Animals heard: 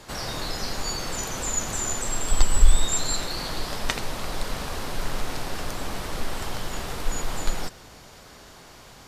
Black-throated Blue Warbler, Golden-crowned Kinglet, Winter Wren